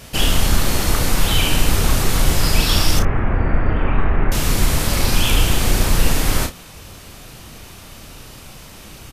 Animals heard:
Black-throated Green Warbler, Red-eyed Vireo